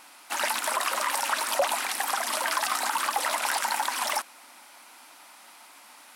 1003 - stream loop2
Stereo loopable recording of a small trickling stream. Recorded with a pair of crown "soundgrabber II's" taped to the sides of a cardboard box for stereo imaging similar to that of a human head. Rolled off low frequency rumble from nearby auto traffic.